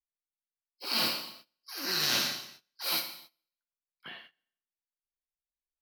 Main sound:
sniff